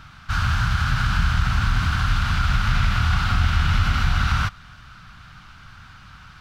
Again a feedback loop generated by my mixer and a Boss digital delay
and played through my inexpensive speakers. Recorded with a SM57 to
Minidisk.
Sound file was processed in Soundforge. I pitched the file down and
added some reverb. Used the equalizer to emphasize certain frequencies and copied some fragments and layered them.
You
hear a hard blowing high frequency wind, that's blowing very steady.
Also there's some low frequency rumble. The hiss is quite sharp.